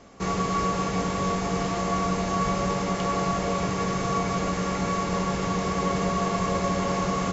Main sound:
pump